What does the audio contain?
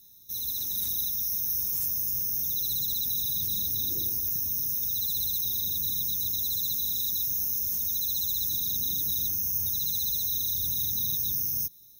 Recorded early September 2016, midnight, Kashiwa, Japan. Equipment: Zoom H2N on MS stereo mode.
ambience, late-summer, quiet, crickets, traffic, ambient, japan, nature, town